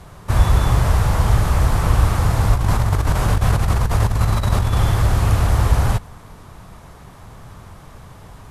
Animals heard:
Black-capped Chickadee